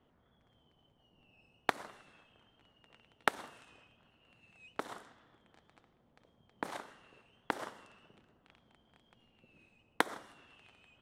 Fireworks recorded with laptop and USB microphone. Another battery of bottle rockets with whistle this time.